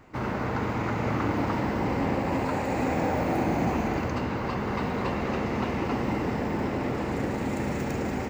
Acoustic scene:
street